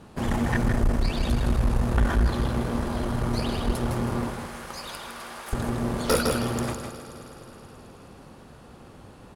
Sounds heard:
burping and eructation